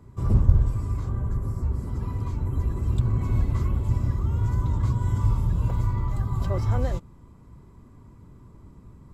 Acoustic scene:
car